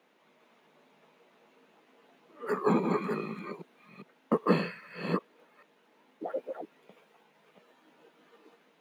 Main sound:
throat clearing